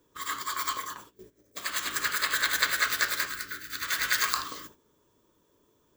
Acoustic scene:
restroom